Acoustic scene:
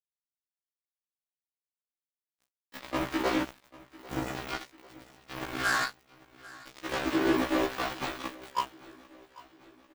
restroom